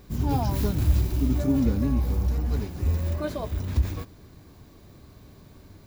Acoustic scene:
car